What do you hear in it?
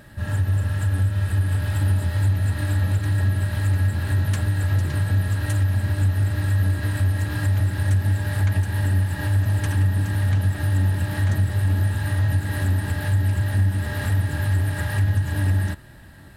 pump steady
field-recording in stereo of a medium waterpump working at a rather small pace